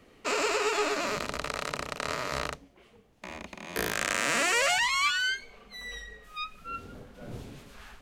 door wood open close very squeaky wobbly
close, door, open, squeaky, wood